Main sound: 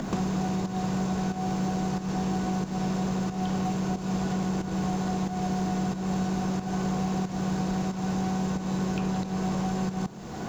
pump